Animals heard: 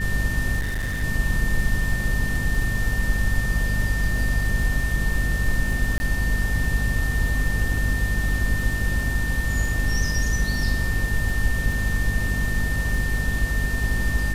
Black-throated Green Warbler, Brown Creeper, Yellow-rumped Warbler